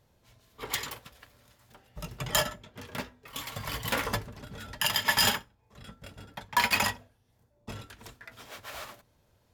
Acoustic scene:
kitchen